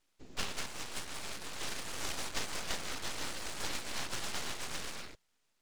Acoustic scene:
restroom